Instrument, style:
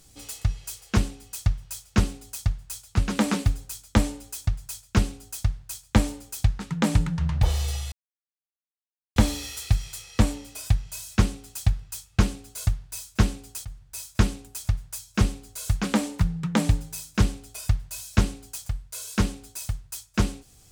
drum kit, dance